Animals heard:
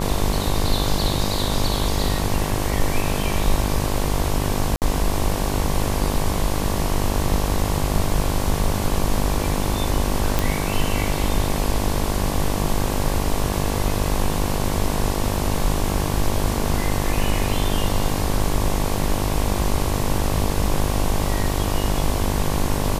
Hermit Thrush, Ovenbird, Swainson's Thrush